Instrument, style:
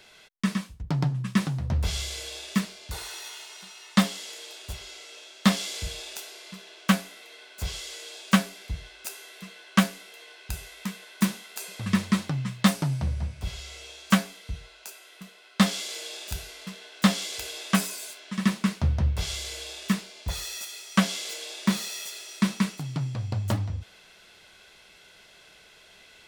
drum kit, pop